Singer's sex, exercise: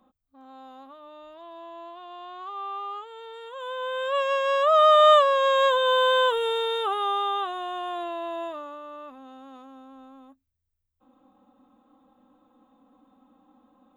female, scales